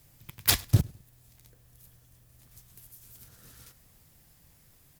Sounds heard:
tearing